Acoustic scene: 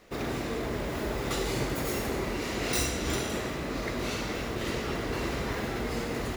restaurant